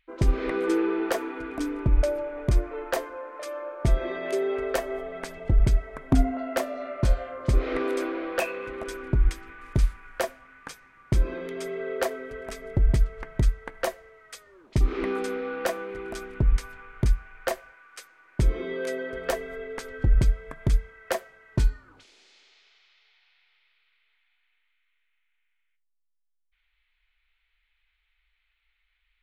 chill background music for something.